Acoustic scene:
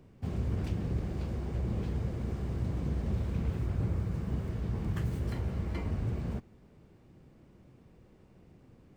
subway